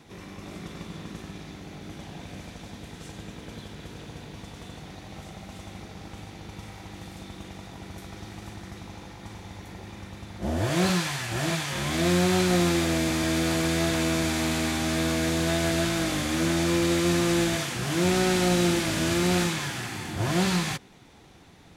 Strimmers And Chainsaw 2
A stereo field-recording of some strimmers and a chainsaw clearing a plot of land of brushwood and small trees. Rode NT-4 > FEL battery pre-amp > Zoom H2 line in.
chainsaw, field-recording, machinery, stereo, strimmer, trees, wood, xy